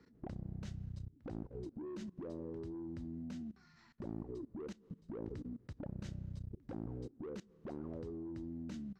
37987__sapht__
40849__simon-lacelle__hip-hop-drum-beat
contained in this loop added wah distort bass